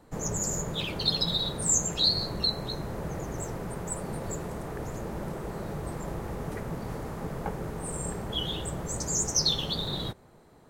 First recording I did with an Olympus LS-11 recorder. Not much difference to the LS-10.
Robin in Perthshire / Scotland.